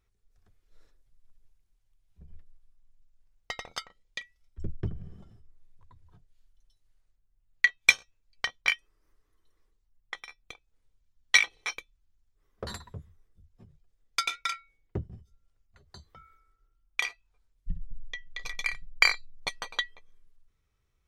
I recorded the sound of some bottles clinking together for a project I'm working on, and thought someone else might find it useful too!